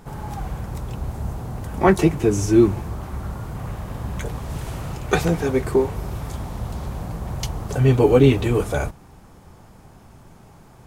field smoking-2
smoking in front of my apt with rode stereo condenser
late, night, smoking, street